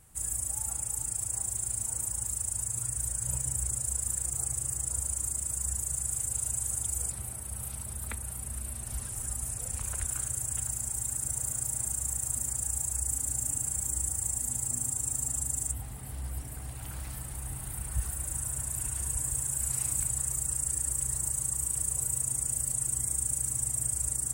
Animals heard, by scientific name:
Tettigonia cantans